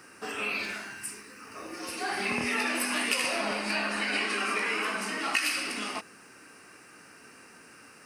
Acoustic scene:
crowded indoor